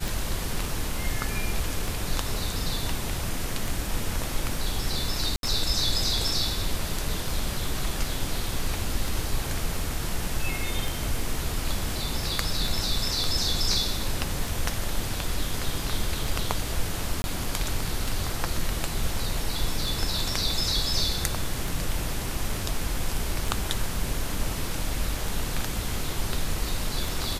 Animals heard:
Ovenbird, Wood Thrush